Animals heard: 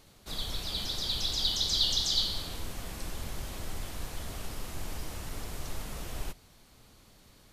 Ovenbird